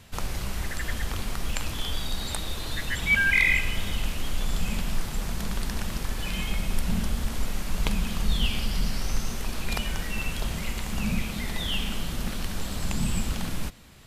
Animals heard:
Bay-breasted Warbler, Black-throated Blue Warbler, Red-eyed Vireo, Rose-breasted Grosbeak, Unknown Mammal, Veery, Wood Thrush